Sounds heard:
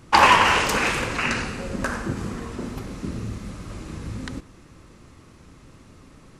applause, crowd, human group actions